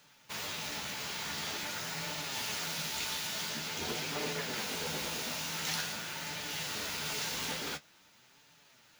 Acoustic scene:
restroom